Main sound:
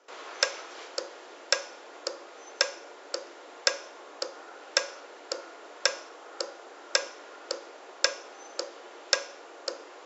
valve